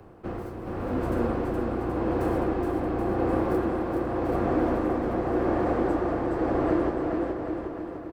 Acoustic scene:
subway